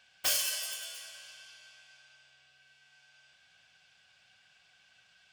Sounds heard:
hi-hat, cymbal, percussion, musical instrument, music